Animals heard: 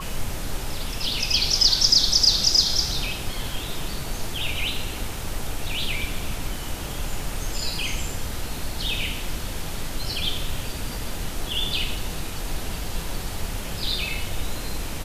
Black-throated Green Warbler, Blackburnian Warbler, Eastern Wood pewee, Ovenbird, Red-eyed Vireo